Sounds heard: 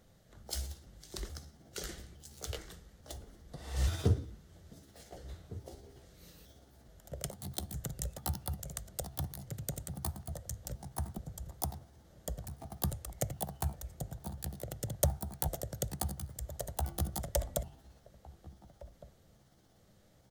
footsteps, keyboard typing